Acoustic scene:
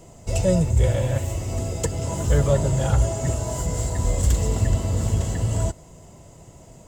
car